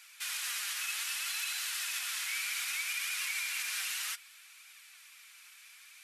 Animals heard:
Tufted Titmouse